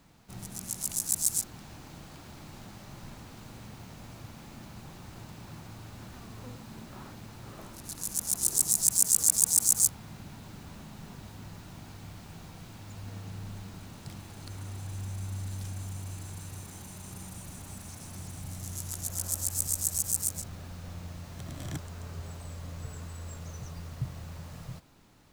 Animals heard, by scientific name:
Pseudochorthippus parallelus